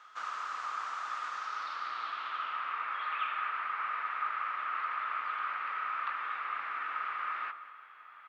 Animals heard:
Red-eyed Vireo